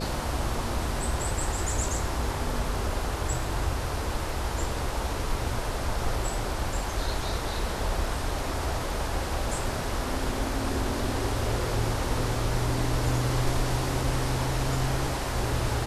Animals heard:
Black-capped Chickadee